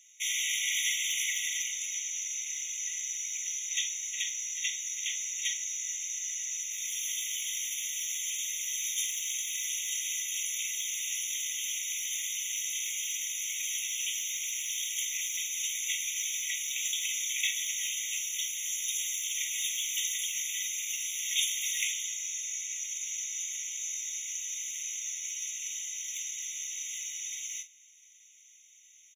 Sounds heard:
toilet flushing